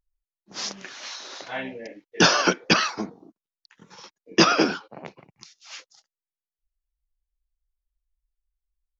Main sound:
cough